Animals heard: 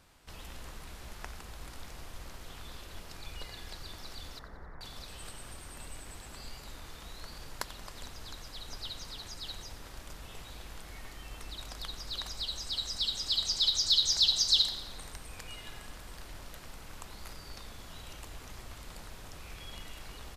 Black-and-white Warbler, Eastern Wood pewee, Ovenbird, Red-breasted Nuthatch, Red-eyed Vireo, Unknown, Wood Thrush